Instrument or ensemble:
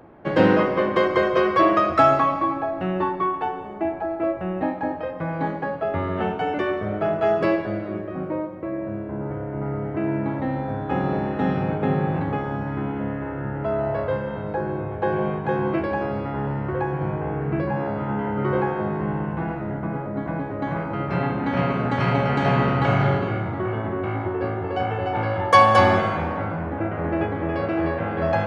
solo piano